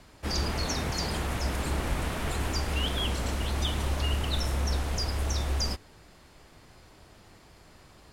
Sound of countryside. Sound recorded with a ZOOM H4N Pro and a Rycote Mini Wind Screen.
Son de la campagne. Son enregistré avec un ZOOM H4N Pro et une bonnette Rycote Mini Wind Screen.
agriculture, ambiance, ambience, ambient, background-sound, country, countryside, farmland, field-recording, general-noise, land, nature, rural